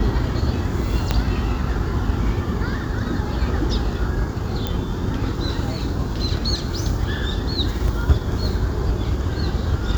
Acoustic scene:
residential area